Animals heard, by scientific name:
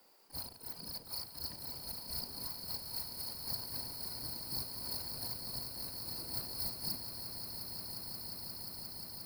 Gryllus campestris